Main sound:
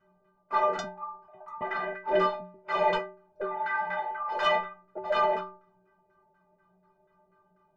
sniff